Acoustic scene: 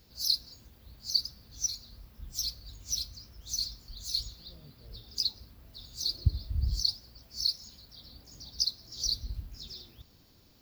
park